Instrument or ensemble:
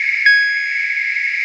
clavisynth